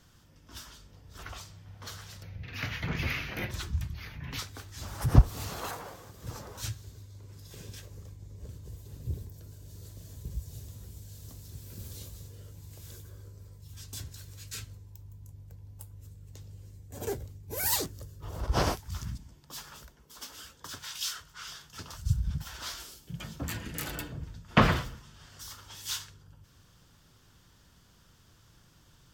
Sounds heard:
footsteps, wardrobe drawer open close